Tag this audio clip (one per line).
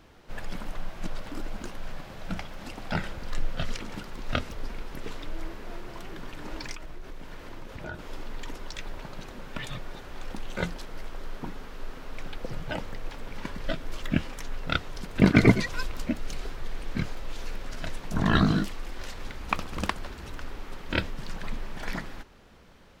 mud
iruya
squeal
argentina
bubbles
grunt
pee
salta
field-recording
pig